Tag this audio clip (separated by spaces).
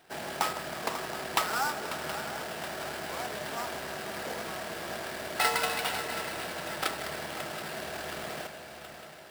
building car field recording site truck work